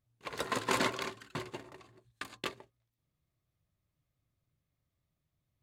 Scoop in Ice Bucket FF288
Scooping ice out of container full of ice, ice hitting metal
container, Scooping, ice